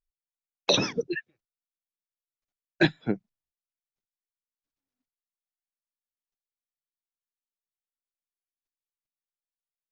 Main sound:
cough